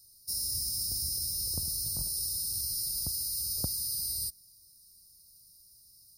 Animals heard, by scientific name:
Neocicada hieroglyphica